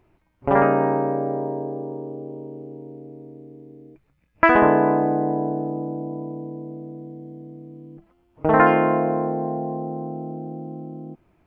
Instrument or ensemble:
electric guitar